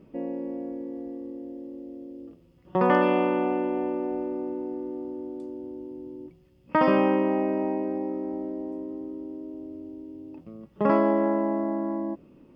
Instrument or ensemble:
electric guitar